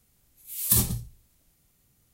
Sand being thrown into a metal pot
metal, impact, sand